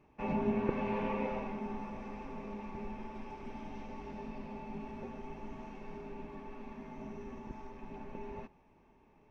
Contact Mic SDR Bridge Traffic Barrier 04
This is a collection of sounds gathered from the SDR Bridge in Newport, UK.
I had the chance to borrow a contact microphone from a very generous and helpful friend of mine.
Having not used one before, I could not believe the amount of micro sounds it picked up from my finger movements. Movements I couldn't even feel myself make. So I apologise in advance for the light tap every now and again. Still quite interesting to listen to and know where to scout for next time.